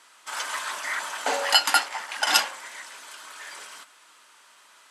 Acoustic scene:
kitchen